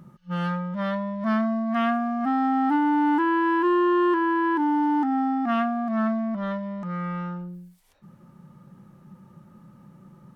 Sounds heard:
wind instrument and woodwind instrument, musical instrument, music